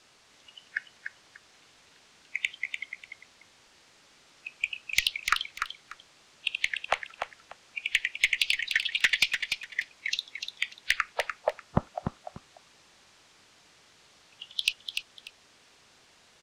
Bats in East Finchley 9 July 2017
Microphone: Magenta Bat5
Recorder: Olympus LS10
Processing: Audacity
Location: East Finchley
Bat species: Unknown
Bats, nature, Wildlife